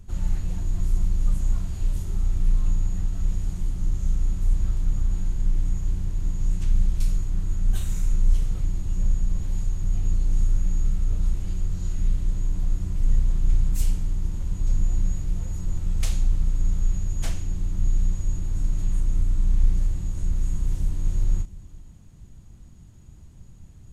Interior of ferry boat shuttling between Niteroi and Rio de Janeiro, Brazil. Running engine, announcement, small crowd of people. Recorded with DIY binaural glasses and Nagra Ares-P.